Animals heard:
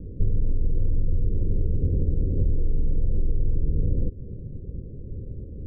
Eurasian Skylark